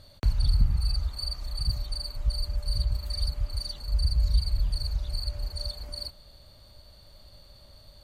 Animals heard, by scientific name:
Gryllus campestris